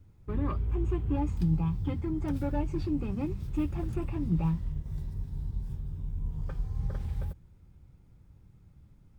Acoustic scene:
car